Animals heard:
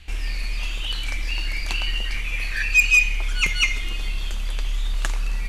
Iiwi, Red-billed Leiothrix